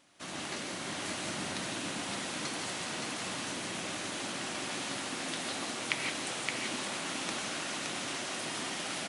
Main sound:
rain